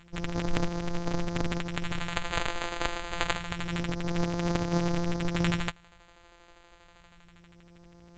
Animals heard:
Red-billed Leiothrix